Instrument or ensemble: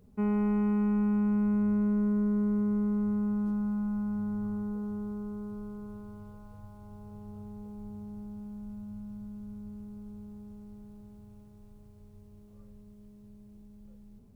grand piano